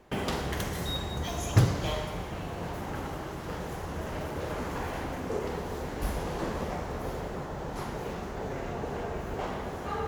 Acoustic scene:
subway station